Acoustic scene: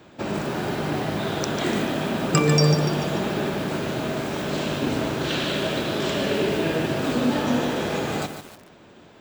subway station